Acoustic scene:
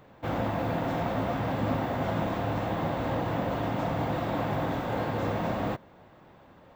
elevator